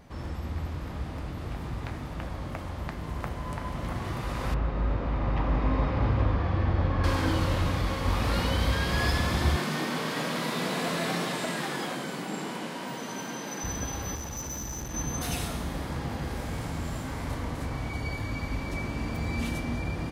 A recording at Vauxhall bus station in london